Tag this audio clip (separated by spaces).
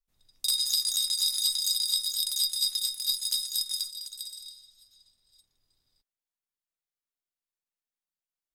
bb bell glass jingle